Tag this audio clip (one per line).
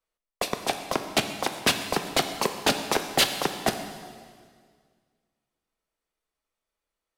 feet
foley
footstep
walking
shoe
foot
footsteps
step
walk
steps